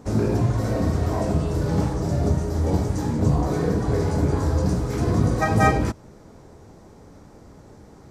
120909-1049-FG-TdS-Kleinmesse
Recordings of a fairground in a small town in Germany, starting the day's business.
Wide angle shot of the fairground, somewhat later. All the rides are working, some early customers are milling around, you can hear German "Schlager"-music playing and a spooky voice beckoning people to the haunted house ride.
Recorded with a Zoom H2, mics set at 90° dispersion.